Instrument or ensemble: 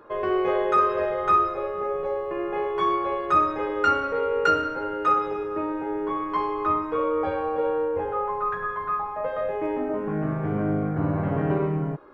solo piano